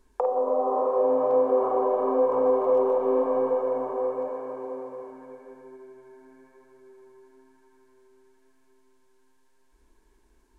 Ambient Synth Key (C Major)
This could also work as a pad if you raise the value of the attack. -Vanszi
C-Major, reverb, space, synth